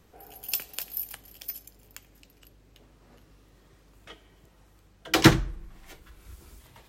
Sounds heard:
door open close, keychain